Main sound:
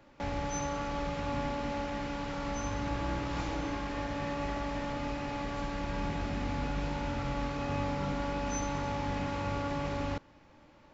fan